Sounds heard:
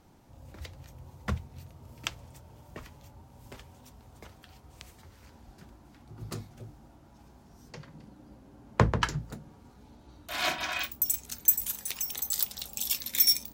door open close, footsteps, keychain